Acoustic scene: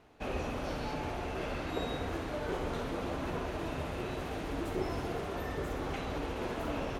subway station